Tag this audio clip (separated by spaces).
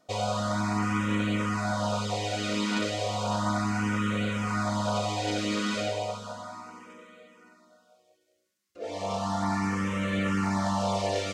analogue Phaser strings Solina chords